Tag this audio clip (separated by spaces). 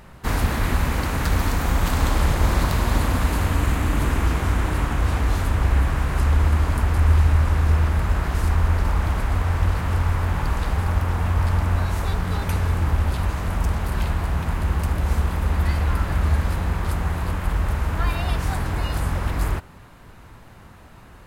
children kids playground playing traffic